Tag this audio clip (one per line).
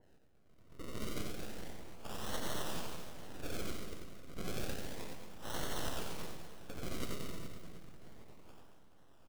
bathroom
campus-upf
toilet
toilet-paper
toilet-paper-roll
unrolling
UPF-CS13